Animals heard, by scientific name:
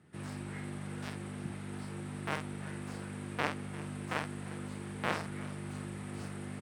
Poecilimon veluchianus